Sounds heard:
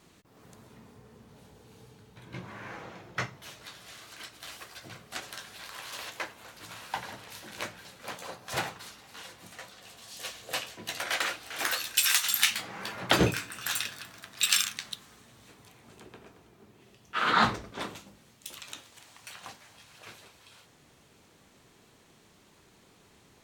footsteps, keychain, wardrobe drawer open close, window open close